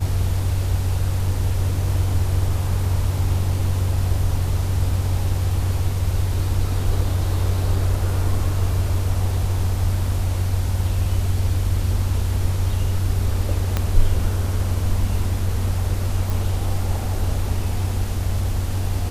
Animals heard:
Ovenbird